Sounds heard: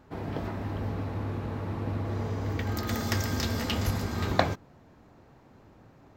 footsteps, microwave, phone ringing, running water